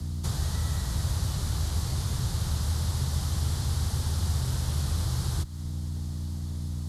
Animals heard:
unidentified bird